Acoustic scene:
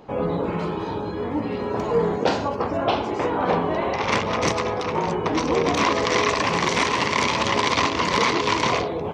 cafe